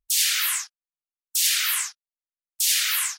knife sound
game, knife, rubbed, sound